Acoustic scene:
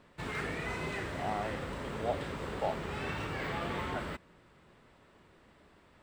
residential area